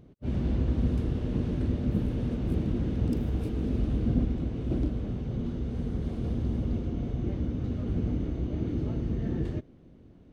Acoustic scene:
subway